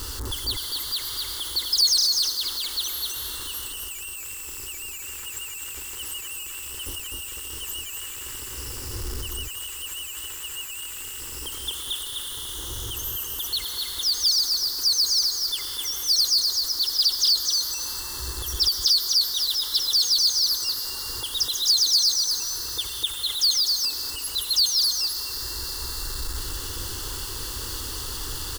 Bird Whistle
One of those whistles that you add water to and it sounds like a bird. Added reverb for fun.
Bird, effects, Whistle